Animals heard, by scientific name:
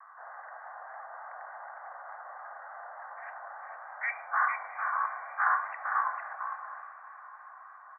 Dendropsophus minutus, Dendropsophus nanus, Scinax fuscovarius